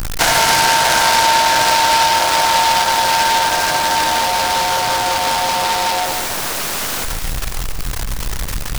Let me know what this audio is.
This Hit was recorded by myself with my mobilephone in New York.